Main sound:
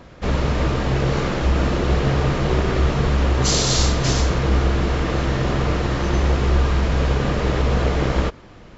fan